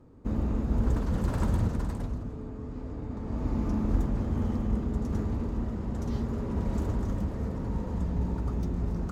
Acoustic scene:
bus